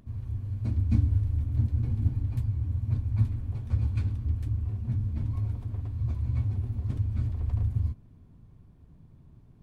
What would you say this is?
Inside a sleeping car of the train during night.